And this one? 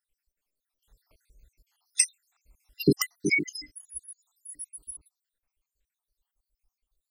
Fluorescent lamp start 5
fluorescent tube light starts up in my office. Done with Rode Podcaster edited with Adobe Soundbooth on January 2012
fluorescent, light, office, start, switch